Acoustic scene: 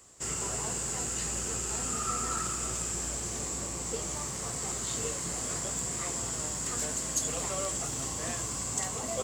subway